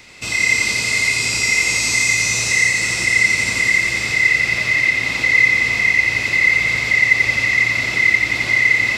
swamp noises recorded at Walt Disney World near the Wilderness lodge, including cicadas and buzzing of crickets over a dike